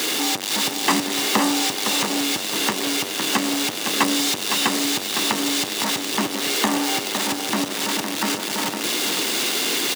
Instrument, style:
drum kit, rock